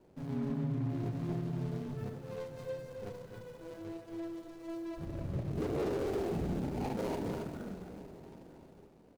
SemiQ intro 12
This sound is part of a mini pack sounds could be used for intros outros for you tube videos and other projects.
intros, delay, introduction, sound-design, soundscape, sound, sound-effect, pad, sci-fi, sfx, experimental, soundeffect, fx, effect